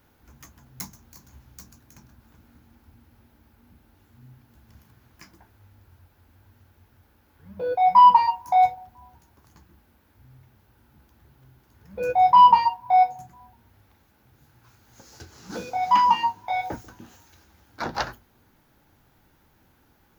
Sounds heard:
keyboard typing, phone ringing, window open close